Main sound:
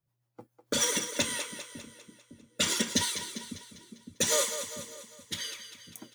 cough